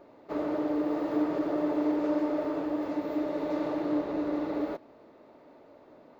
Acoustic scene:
subway